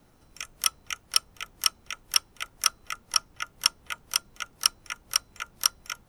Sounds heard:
clock, mechanisms